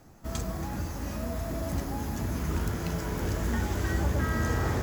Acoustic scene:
street